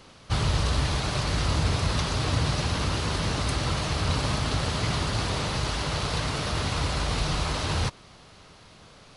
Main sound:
thunder